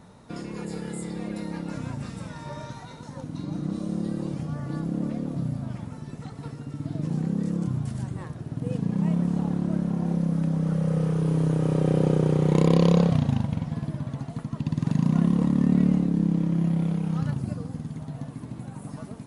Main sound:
motorcycle